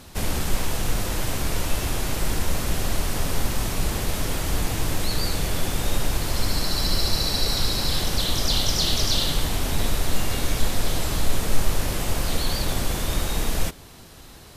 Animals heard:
Eastern Wood pewee, Ovenbird, Pine Warbler, Wood Thrush